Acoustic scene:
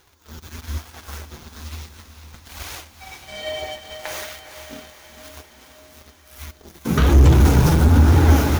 elevator